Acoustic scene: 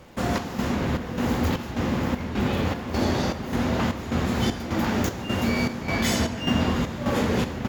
subway station